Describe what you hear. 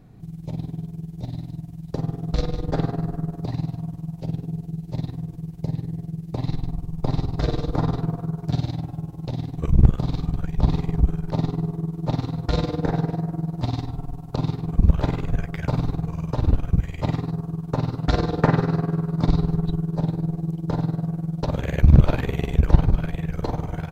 Mohawk singing and dancing about the big wolf hunting,